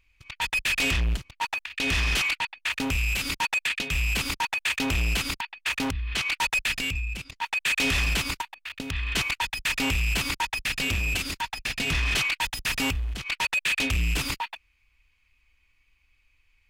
DestructoBreak2 LC 120bpm
breakbeat, distorted